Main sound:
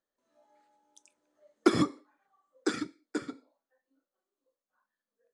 cough